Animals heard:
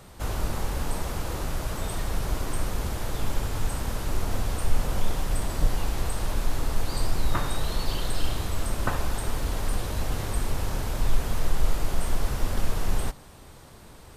Eastern Wood pewee, Mourning Warbler